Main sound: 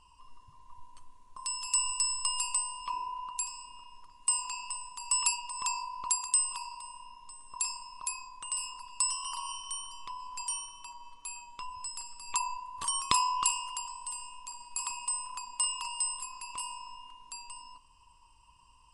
cowbell